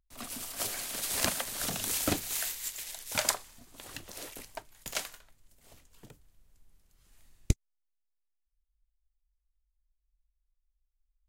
Opening and going through a domestic drawer 2
Going through the contents of a domestic drawer.
realistic, domestic, sfx, foley